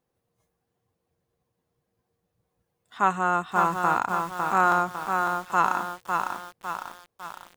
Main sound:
laughter